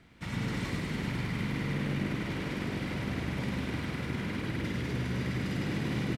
Construction site sounds COMPRESSOR
Sounds of the construction site. Compressing the ground for the concrete.
ground, building, hammer, work, construction, compressor, compressing, field-recording, hammering, constructing, street, gravel, builder, site